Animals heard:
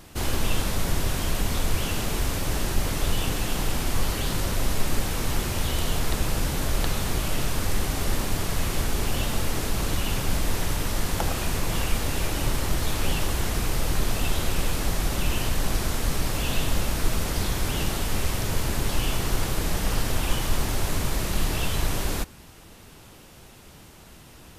Red-eyed Vireo